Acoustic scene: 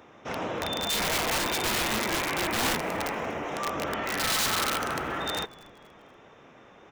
subway station